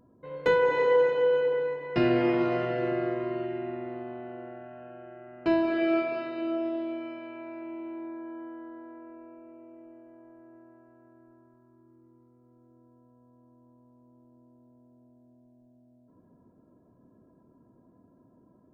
quarter cine
These harps and piano are apart of the other epic music made within logic
cinematic, film, harp, movie, orchestral, piano, repetition, slow, strings